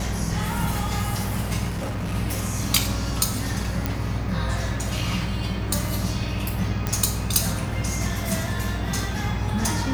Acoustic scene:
restaurant